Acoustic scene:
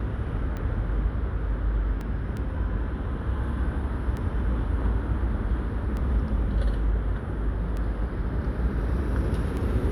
street